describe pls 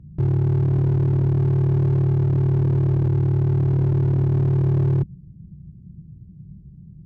Created using spectral freezing max patch. Some may have pops and clicks or audible looping but shouldn't be hard to fix.
Soundscape, Still, Atmospheric, Sound-Effect, Background, Perpetual, Freeze, Everlasting